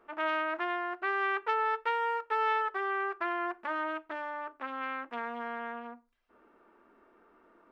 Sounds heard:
trumpet, brass instrument, musical instrument, music